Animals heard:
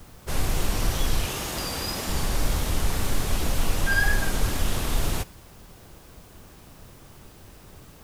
Black-throated Green Warbler, Blue Jay, Red-eyed Vireo